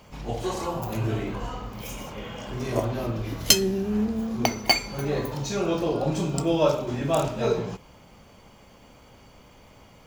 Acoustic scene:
restaurant